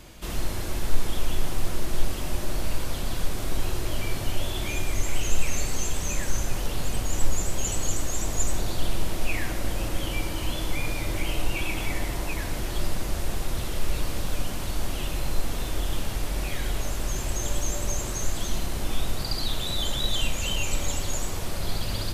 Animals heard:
Black-and-white Warbler, Black-capped Chickadee, Pine Warbler, Red-eyed Vireo, Rose-breasted Grosbeak, Veery